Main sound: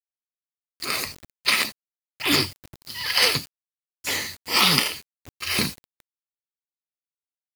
sniff